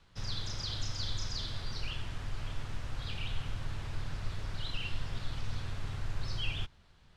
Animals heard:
Ovenbird, Red-eyed Vireo